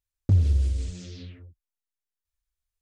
Laser Blast
Sound effect created using Ableton's Operator and Analog synths. Used for lasers in a project of mine, but can be used for other things as well.
alien, blast, energy, laser, sci-fi, sound-design, space, weapon